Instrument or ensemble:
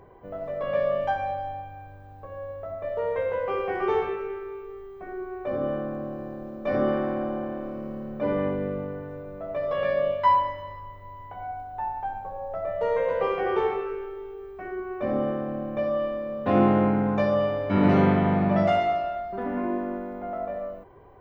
solo piano